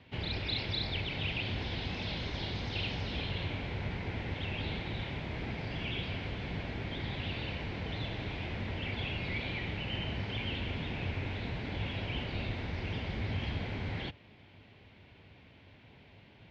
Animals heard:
Mourning Warbler, Ovenbird, Red-eyed Vireo, Rose-breasted Grosbeak